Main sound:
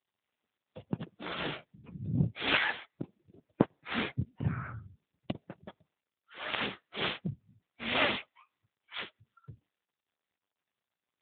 sniff